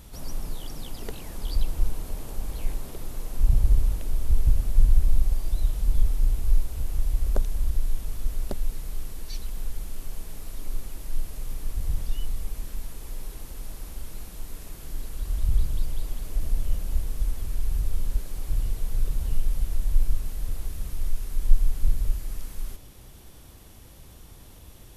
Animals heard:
Eurasian Skylark, Hawaii Amakihi